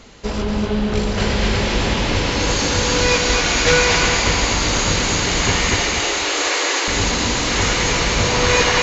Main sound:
slide rail